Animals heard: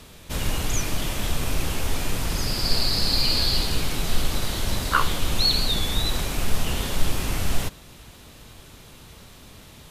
Eastern Kingbird, Eastern Wood pewee, Hooded Merganser, Ovenbird, Pine Warbler, Red-eyed Vireo